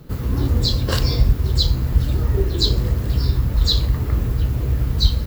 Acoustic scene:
park